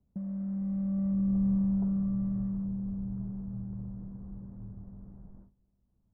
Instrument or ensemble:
mbira mavembe (gandanga)